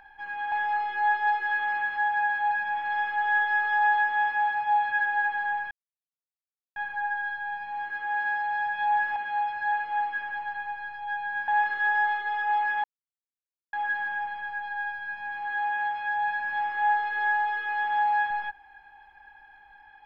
simple drone sound, created by using Ableton's Operator plus some Granulator and effects.
It can be used as a subtle background noise to make your scene tenser or etc.
you get it
experiment with volume automation